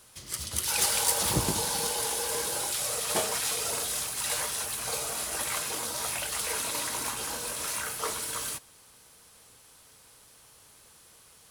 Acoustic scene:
kitchen